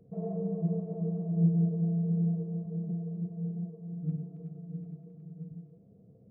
Samurai Jugular - 06
A samurai at your jugular! Weird sound effects I made that you can have, too.